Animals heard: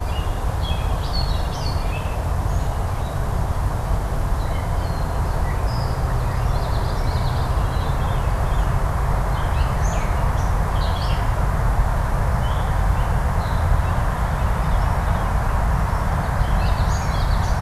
Gray Catbird